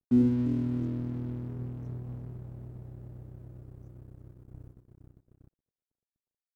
my mini guitar aria pepe
nylon, string